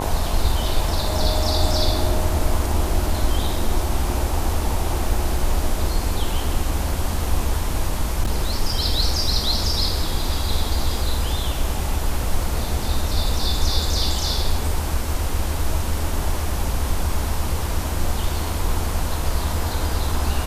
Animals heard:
Blue-headed Vireo, Common Yellowthroat, Ovenbird